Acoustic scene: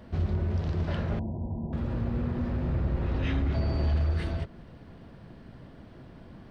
bus